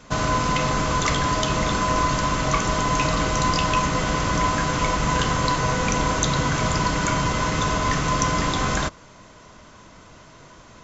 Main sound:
pump